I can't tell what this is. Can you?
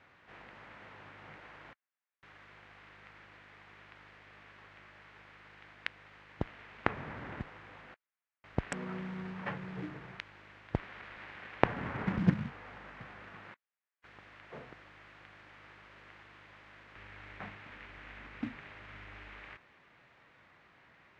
Hiss and noise and rumble of analogue tape. Sounds between studio records. Clicks of start records on tape recorder and occasional parts of previous records.
Eight different parts.
Recorded approx 1990